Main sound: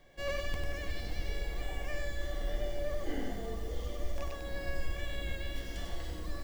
mosquito